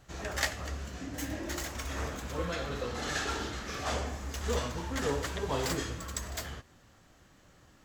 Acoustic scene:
crowded indoor